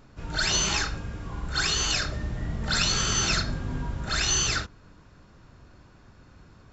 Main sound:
slide rail